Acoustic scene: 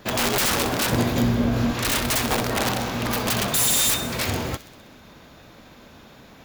restaurant